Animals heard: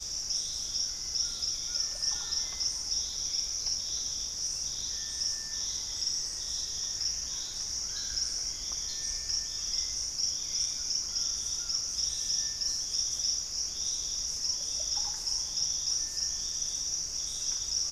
Black-faced Antthrush, Collared Trogon, Hauxwell's Thrush, Russet-backed Oropendola, Screaming Piha